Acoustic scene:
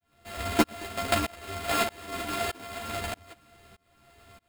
kitchen